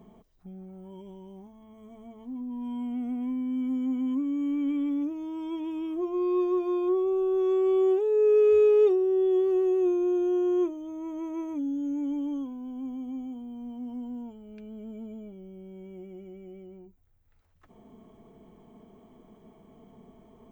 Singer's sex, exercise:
male, scales